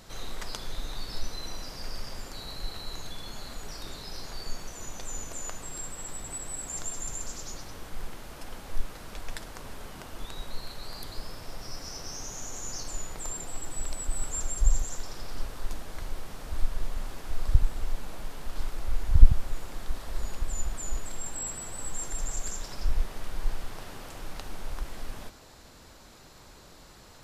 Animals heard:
Black-throated Blue Warbler, Golden-crowned Kinglet, Northern Parula, Winter Wren